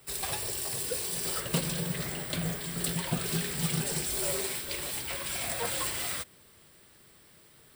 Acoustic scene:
kitchen